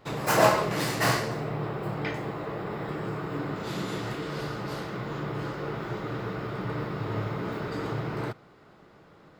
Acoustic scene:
elevator